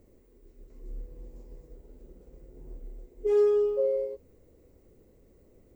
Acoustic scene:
elevator